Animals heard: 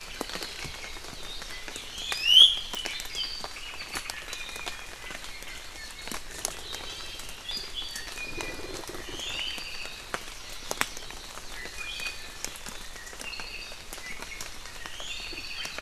Apapane, Iiwi